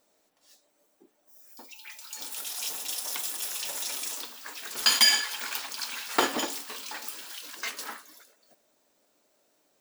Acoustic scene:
kitchen